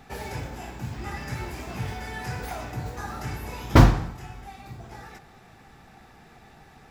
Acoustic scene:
crowded indoor